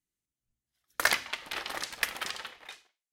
Pile of bones falling.